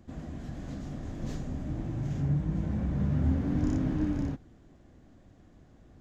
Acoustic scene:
bus